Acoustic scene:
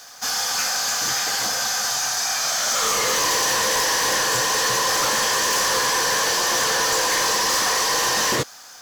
restroom